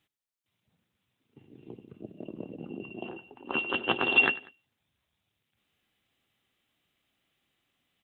Rolling Metal
Small weight lifters disc rolling on concrete
iron, metal, metallic, Rolling